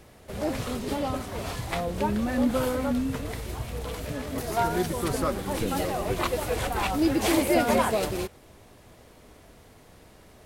walla market croatian XY
Unprocessed recording of market walla. Language: croatian.
field-recording, market